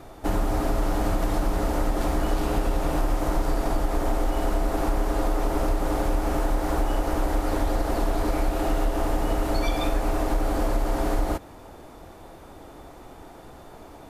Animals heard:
Blue Jay, Common Yellowthroat